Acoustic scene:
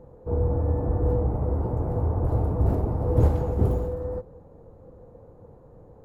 bus